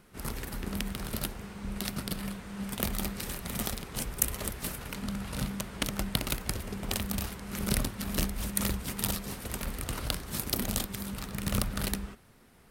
Scratching Noise
A repetitive quiet scratching sound, also possibly could be used for a digging sound; you be the judge.
tearing, claw, dig, animal, digging, scratching